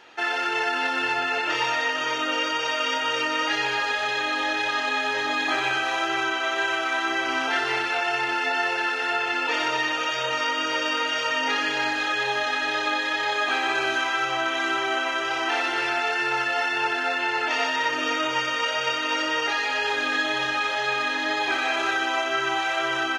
Kazoo synth loop 006 wet 120 bpm version 3
synth, bpm, kazoo, 120bpm, loop, 120, synthetyzer